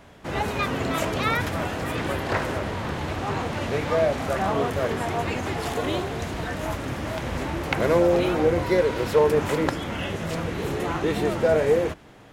Lisbon Ambience near the river | Stereo Ms
ambiance, ambience, ambient, atmosphere, background, background-sound, city, field-recording, general-noise, Lisbon, river, soundscape